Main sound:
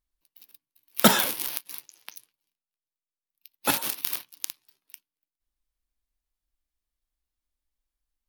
cough